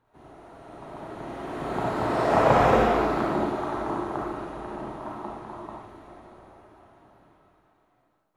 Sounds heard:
car passing by, engine, car, motor vehicle (road), vehicle